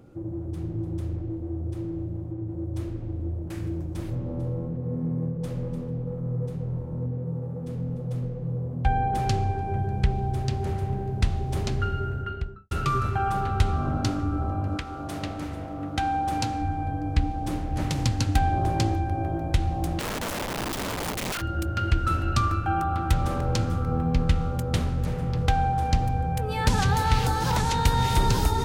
Heroes of the Moon
This is one of my better creations out here!
But i think you a deserve this wonderfull piece
I created this whole song with LogicX and several plugins and sample library
I own all content in this song so im free to give it away for free!
Alien, Aliens, ambient, Cello, cinematic, Electronic, Game-Creation, Hyperdrive, Instrument, movie, Noise, Orchestra, Outer, Outer-Space, Phaser, Sci-Fi, SciFi, song, Space, Spaceship, Spook, Violin, Warp